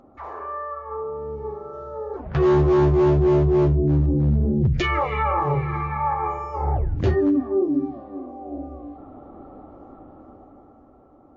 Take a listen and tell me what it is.
Heavy on the filter and modulation. With plenty of plink/clink/ping like sound at the end of the notes. Strange, weird and noise.